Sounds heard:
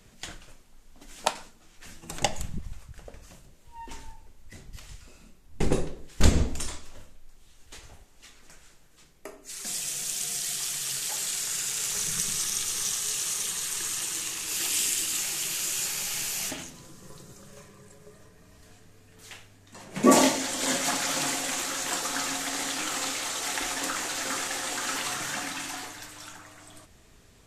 door open close, footsteps, light switch, running water, toilet flushing